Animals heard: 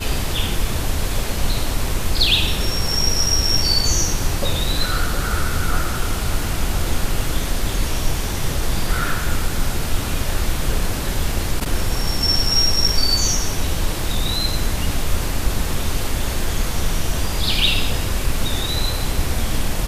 Black-throated Green Warbler, Blue-headed Vireo, Eastern Wood pewee, Red-eyed Vireo